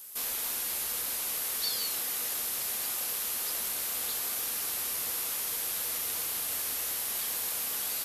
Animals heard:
Hawaii Amakihi, House Finch